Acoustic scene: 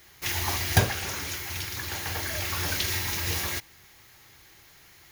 kitchen